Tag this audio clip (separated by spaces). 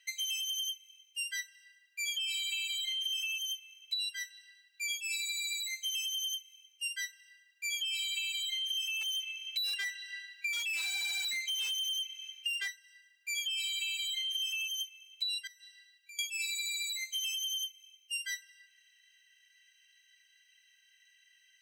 birds cartoon-sfx electric electronic for-animation